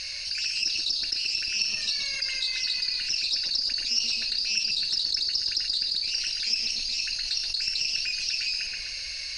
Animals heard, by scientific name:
Dendropsophus minutus, Dendropsophus nanus, Leptodactylus podicipinus, Physalaemus albonotatus